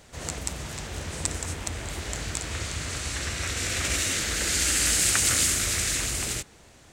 Artesh Highway 2017-02-13
On a cold and snowy morning, I walked from a back alley to the side of the highway and went on an overpass.
You can hear my footsteps on snow, my chattering teeth, cars passing by, people talking, and a busy highway.
Recording date and time: 2017-02-13 08:07 IRST
Recording Device: Stereo microphones on Blackberry DTEK-50 Smartphone
Subway, Iran, Tehran, City, Stereo, Ride, station, Metro, Binaural, Trains, Urban, Field-recording, Transport